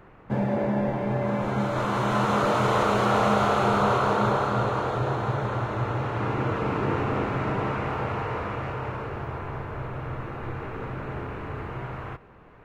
Cinematic contents electronic gadgets audio manipulation and mixing.